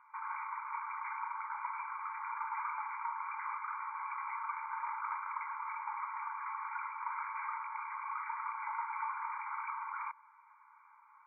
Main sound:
pump